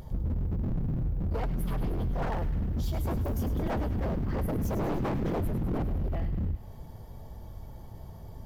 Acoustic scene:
car